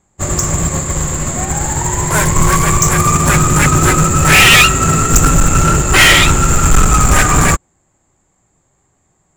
24_48- Recording of a squirrel ( I think it was a female) making some loud noises in a suburban area. This was a spur of the moment recording, so there is some handling noise. You can also hear cars, birds, crickets and fire engines in the background.